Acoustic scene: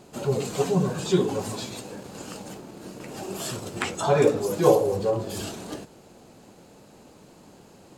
elevator